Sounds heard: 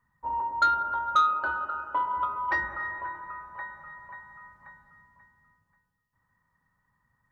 piano, keyboard (musical), musical instrument, music